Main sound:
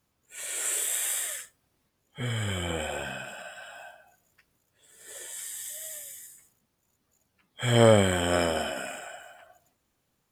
sigh